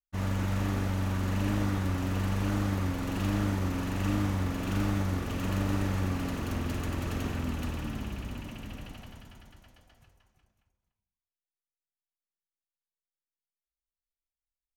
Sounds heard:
engine